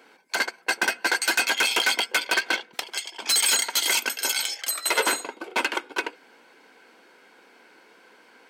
Sounds For Earthquakes - Spoon Cup Plate
I'm shaking a plate, cup and spoon. Recorded with Edirol R-1 & Sennheiser ME66.